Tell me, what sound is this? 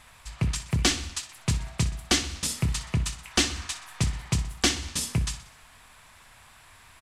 Drum loop with ambient textures created by me, Number at end indicates tempo
beat, hip-hop, loop